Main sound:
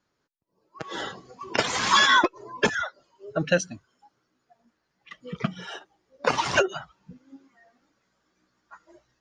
cough